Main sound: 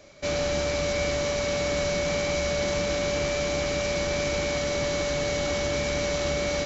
pump